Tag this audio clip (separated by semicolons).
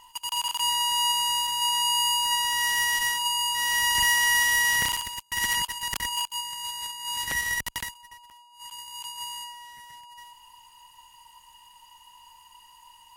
bending; circuit; electric